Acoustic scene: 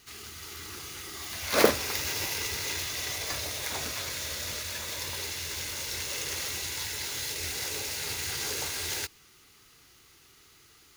kitchen